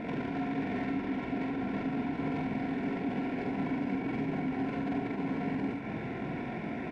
Tea Kettle Heating and Boiling
A tea kettle going from heating water to boiling water.
boil, boiling, boiling-water, brewing, heating, kettle, pot, tea